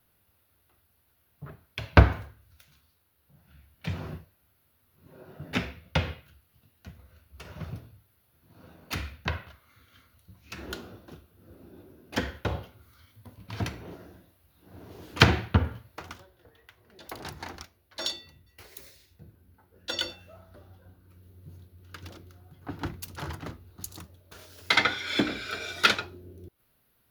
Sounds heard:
cutlery dishes, wardrobe drawer open close, window open close